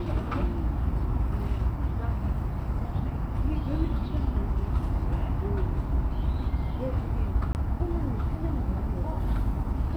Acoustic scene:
park